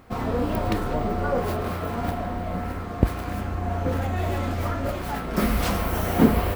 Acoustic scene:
subway